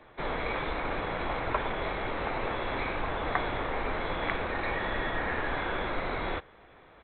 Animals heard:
Amazonian Barred-Woodcreeper